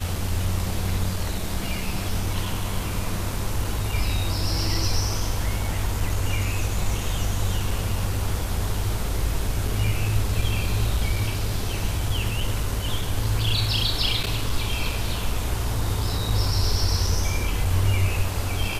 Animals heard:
American Robin, Black-and-white Warbler, Black-throated Blue Warbler, Mourning Warbler, Ovenbird, Scarlet Tanager, Veery